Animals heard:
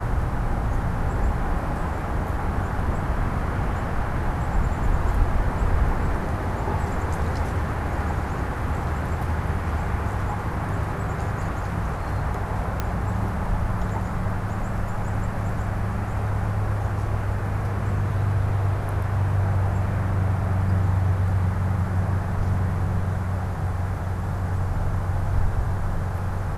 unidentified bird